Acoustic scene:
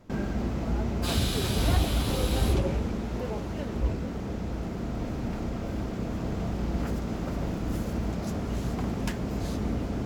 subway